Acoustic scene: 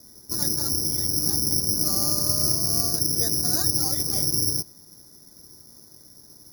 car